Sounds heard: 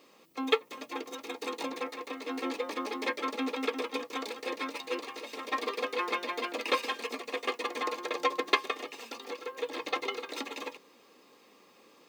bowed string instrument, musical instrument, music